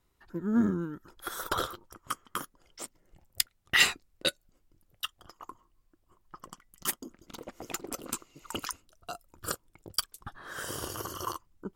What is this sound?
weird blood drinking
A strange combination of slurps, sips, loud drinking, and burping that I used in an episode of a comedy podcast where a vampire drank a bunch of blood.
burp, burping, drink, drinking, sip, sipping, slurping, straw, vampire